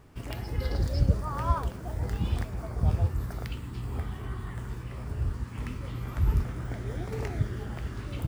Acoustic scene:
park